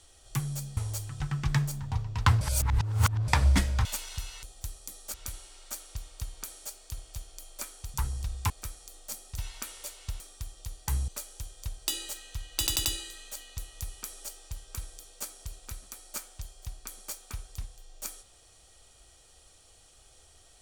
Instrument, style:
drum kit, latin